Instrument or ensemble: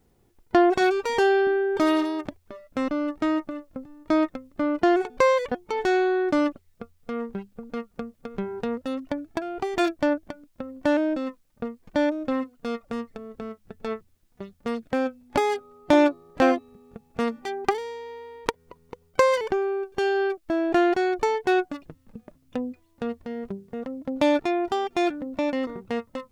acoustic guitar